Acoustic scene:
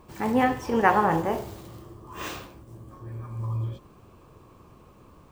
elevator